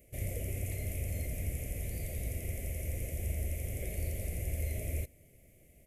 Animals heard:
Blue Jay, Eastern Phoebe